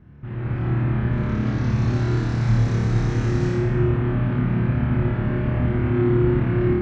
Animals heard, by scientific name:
Chorthippus biguttulus